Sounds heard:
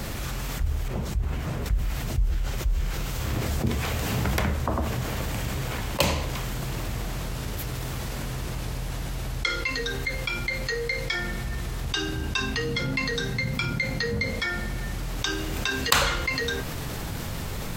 footsteps, light switch, phone ringing